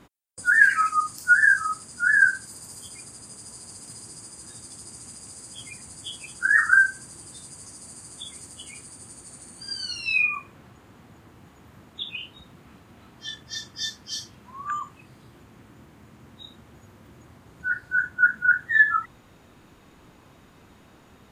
birds at the city.
birds, sing